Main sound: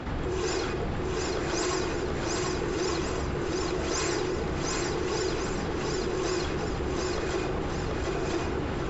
slide rail